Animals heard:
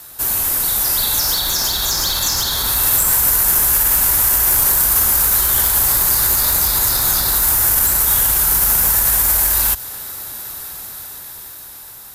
Ovenbird, Red-breasted Nuthatch, Red-eyed Vireo